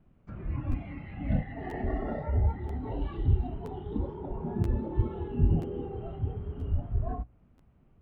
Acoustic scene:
residential area